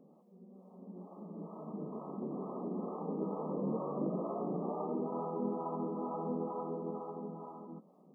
THX recreated
We all know the classic sound from the earlier movies from the 70s and 80s. The homogene sound that spreads out to be a massive chord. This is a recreation of this sound. I did it with 13 instances of my VST synth JBM Jagular, FL's reverb and some compression.
deep-note, recreation, thx, movie, logo